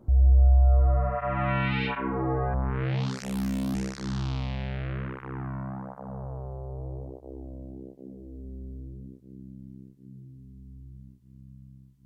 C2 Morph Bass 2
Recorded with Volca FM and Microbrute, processed with DOD G10 rackmount, Digitech RP80 and Ableton
soundscape, pad, sample, space, bass, ambient